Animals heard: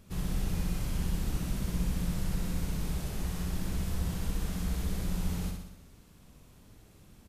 Hermit Thrush